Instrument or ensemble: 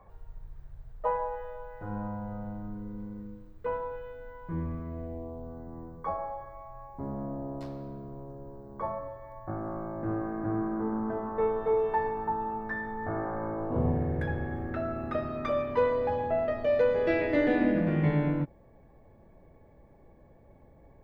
solo piano